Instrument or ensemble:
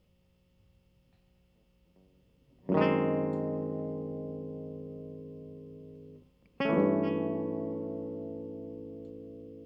electric guitar